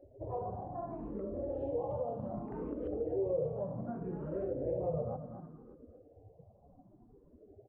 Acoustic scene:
crowded indoor